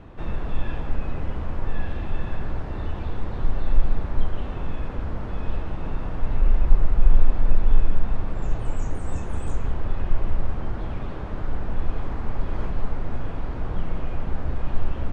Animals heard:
Blackburnian Warbler, Blue Jay, Ovenbird, Red-eyed Vireo